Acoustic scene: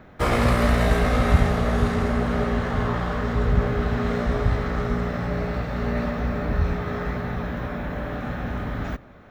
street